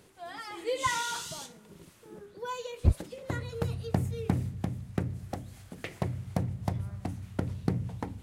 Sonicsnaps-OM-FR-taper-le-vitre
Someone taps on a window pane.